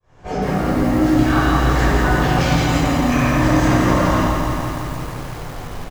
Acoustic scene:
crowded indoor